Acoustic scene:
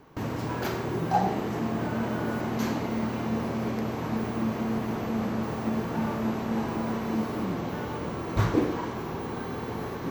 cafe